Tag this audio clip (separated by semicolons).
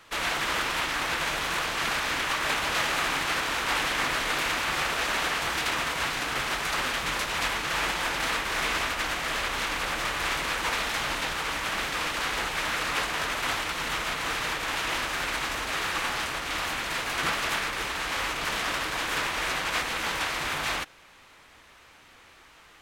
field-recording; nature